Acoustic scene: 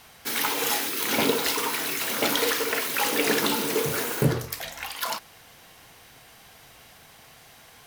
restroom